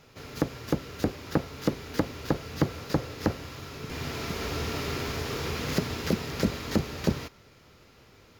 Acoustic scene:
kitchen